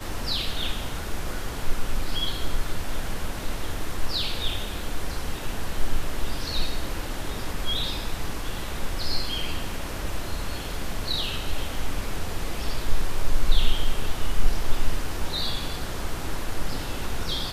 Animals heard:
Black-throated Green Warbler, Blue-headed Vireo, Red-eyed Vireo